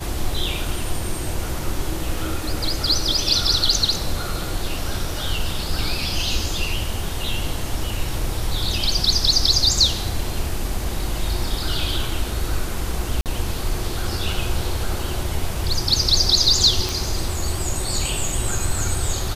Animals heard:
American Crow, Black-and-white Warbler, Black-throated Blue Warbler, Chestnut-sided Warbler, Eastern Wood pewee, Golden-crowned Kinglet, Mourning Warbler, Ovenbird, Red-eyed Vireo, Scarlet Tanager